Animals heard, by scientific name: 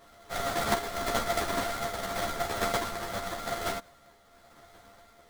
Dendropsophus nanus, Leptodactylus podicipinus, Physalaemus albonotatus, Pithecopus azureus, Scinax fuscovarius